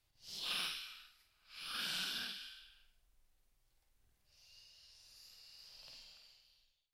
snakey woman
snakey, serpant, spit, hiss, breath, angry, evil